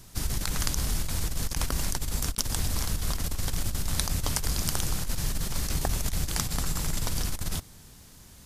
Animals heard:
Golden-crowned Kinglet